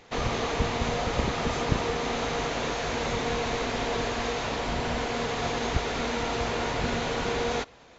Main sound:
fan